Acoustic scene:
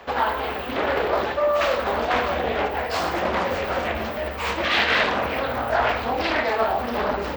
cafe